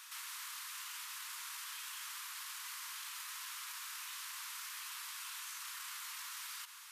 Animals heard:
Red-eyed Vireo